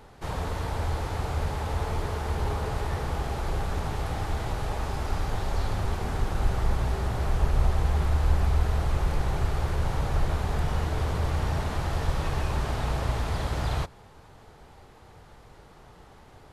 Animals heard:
Ovenbird